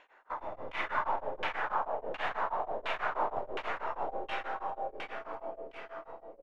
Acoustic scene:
restaurant